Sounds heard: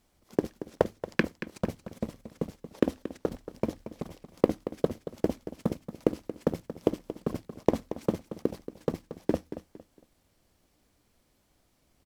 run